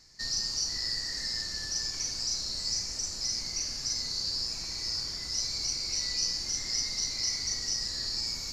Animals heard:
Black-faced Antthrush, Hauxwell's Thrush, unidentified bird